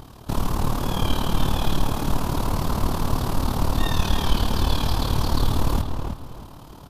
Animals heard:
Blue Jay, Ovenbird